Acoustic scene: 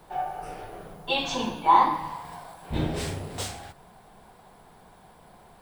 elevator